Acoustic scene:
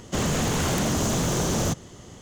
subway